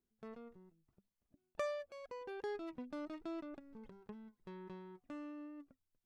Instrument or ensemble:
acoustic guitar